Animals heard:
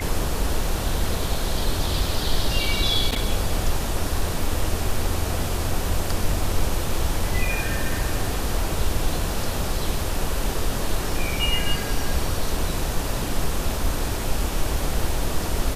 Ovenbird, Wood Thrush